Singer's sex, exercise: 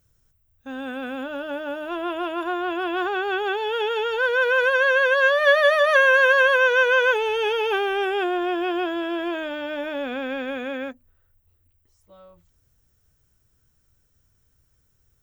female, scales